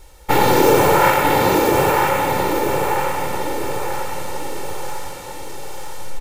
small room for interpretation
I used Ableton's:
- Grain Delay (Spray: 80ms, Frequ: 43 Hz, rndPitch: 3.19, Fdb: 65, Wet: 70%)
- Compressor with very slow Release as kind of an Amp-Follower
- Carefully adjusted Gate with 111ms Release
- very short SimpleDelay
- Overdrive
- Short Reverb
Original Sample:
atmo, continuum-1, drive, electronic, overdrive, percussive